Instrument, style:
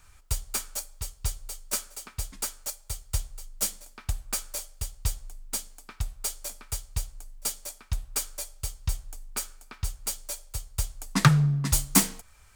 drum kit, middleeastern